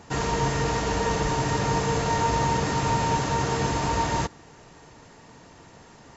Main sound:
fan